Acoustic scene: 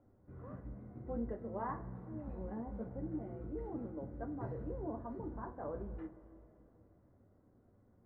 restaurant